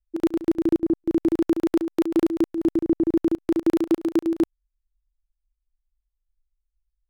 Volume oscillation3
A volume oscillation.
noise, synthesized